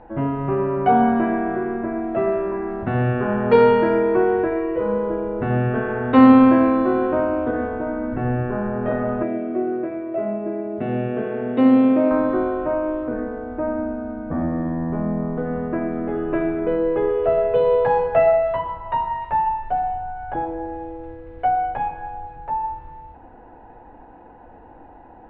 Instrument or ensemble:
solo piano